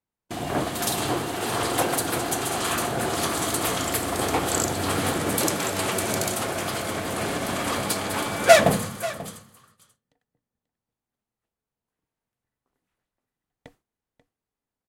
Automatic Garage Roller Door Opening
Zoom H4n of squeeky garage door opening up
Automatic, Door, Engine, Garage, Opening, Roller